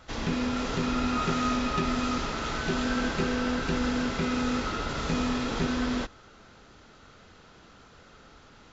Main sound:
slide rail